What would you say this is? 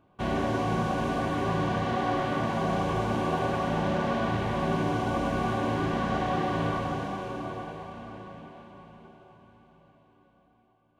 Dramatic choir 4
Deep and dark dramatic choir with alot of disonances. Dreamy and blurry sound is it's qualities.